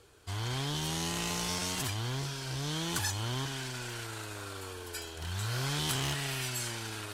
brushcutter engine cutting metallic hits blade stops distant 2 mono
This ambient sound effect was recorded with high quality sound equipment and comes from a sound library called Brush Cutter which is pack of 41 high quality audio files with a total length of 87 minutes. In this library you'll find various engine sounds of metal brush cutters.
blade, blades, brush, chain, construction, cutter, cutting, effect, engine, field-recording, industrial, machine, machinery, mechanic, mechanical, metal, metallic, mono, motor, noise, saw, sawing, sound